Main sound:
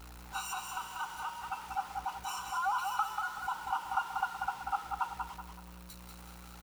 laughter